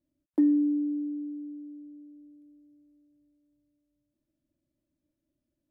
Steel tongue drum 9 samples